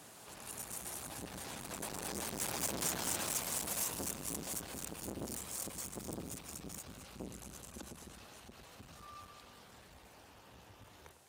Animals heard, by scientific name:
Pseudochorthippus parallelus